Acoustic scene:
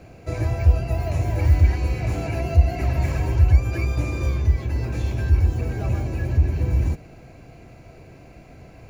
car